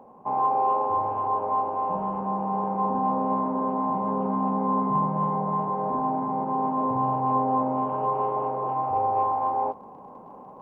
Forgotten ChildHood Memories.wav60BPM
Very somber and dark cinematic sound made in ableton.
soundscape, atmosphere, sound, anxious, ambient